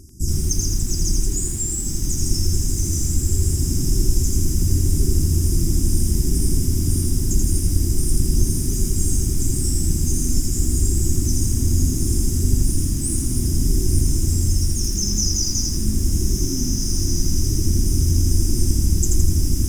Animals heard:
Chestnut-capped Brushfinch, Slate-throated Redstart, White-tipped Dove, Yellow-backed Oriole